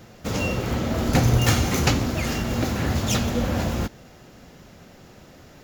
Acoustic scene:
subway station